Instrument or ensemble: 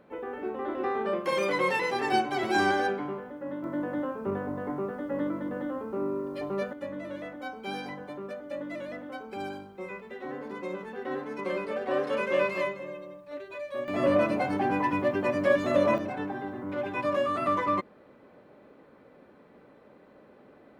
accompanied violin